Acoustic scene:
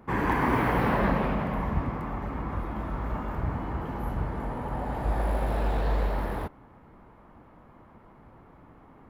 street